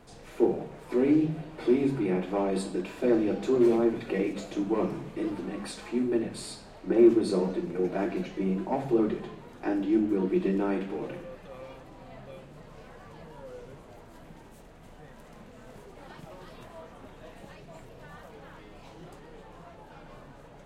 Gatwick Airport waiting area crowd noise and announcement
Waiting area at Gatwick Airport and announcement.